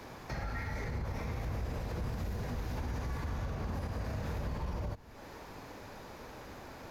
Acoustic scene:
subway station